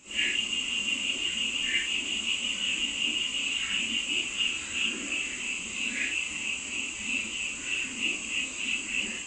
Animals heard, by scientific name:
Boana bischoffi, Leptodactylus latrans, Scinax perereca, Sphaenorhynchus surdus